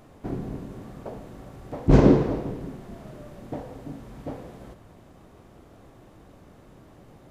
distant firework boom 4
This last one was (obviously) recorded on the 4th of July.
4-july, 4th-of-july, bang, battle, bomb, boom, bullet, explosion, fire-crackers, firecrackers, firework, fire-works, fireworks, fourth-of-july, gun, gunshot, july, july-4, loud-bang, loud-boom, missile, rocket, rockets, war